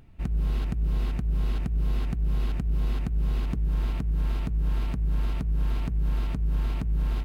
Propellerheads Reason
rv7000
3 or 4 channels, one default kick, others with reverb or other fx.